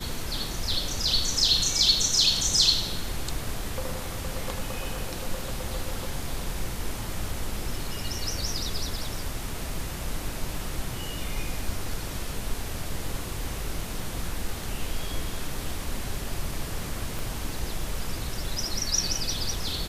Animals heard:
American Goldfinch, Chestnut-sided Warbler, Eastern Wood pewee, Ovenbird, Wood Thrush, Yellow-bellied Sapsucker